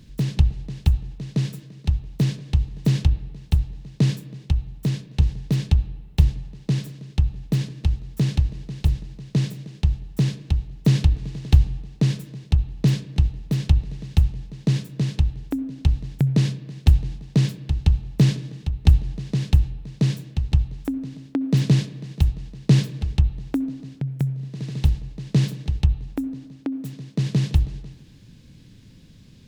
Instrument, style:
drum kit, rock